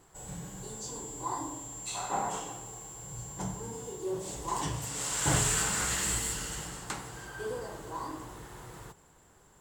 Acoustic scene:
elevator